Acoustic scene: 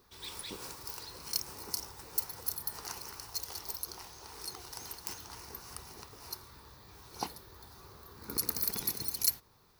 park